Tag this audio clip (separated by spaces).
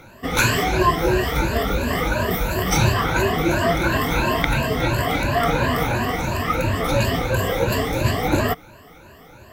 aeroplane air-conditioning airport ambience announcement boarding crowd cutlery departures field-recording flight footsteps interior luggage manchester noise passengers people plane restaurant terminal transport voice